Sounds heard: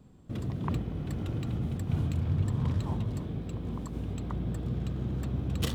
vehicle